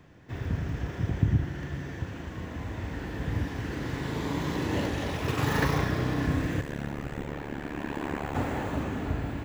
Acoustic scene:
residential area